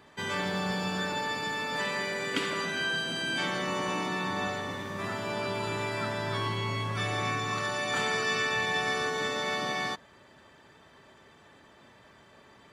Tokyo - Ueno Park Organ
An organ being played in Ueno Park as part of a Saturday afternoon religious ceremony. Has some general park ambience. Recorded in May 2008 on a Zoom H4. Unprocessed apart from a low frequency cut.